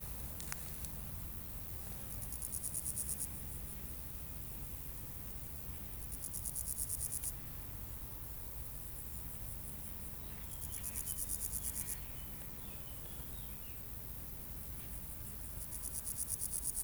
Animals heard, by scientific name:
Pseudochorthippus parallelus